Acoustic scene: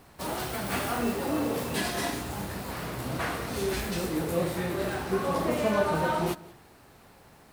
crowded indoor